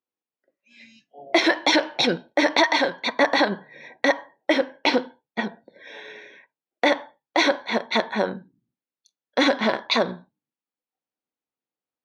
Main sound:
cough